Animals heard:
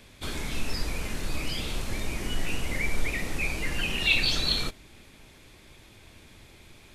Red-billed Leiothrix